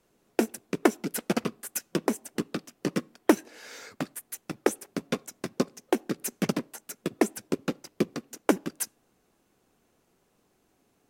Some fast drum beatboxing beats for looping or whatnot - all done with my vocals, no processing.
Percussion, male, looping, drum, hiphop, chanting, bass, wellllll, beatboxing, well, beat, tribalchant, beatbox, snare, detroit, highhat, loop, tribal